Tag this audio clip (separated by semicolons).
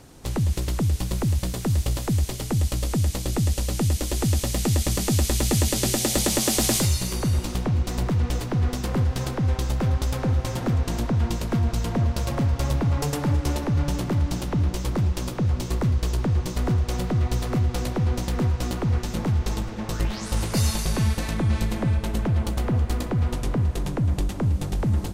beat-matching; club-rave; dance-techno